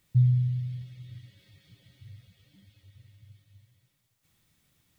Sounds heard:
guitar, plucked string instrument, musical instrument, music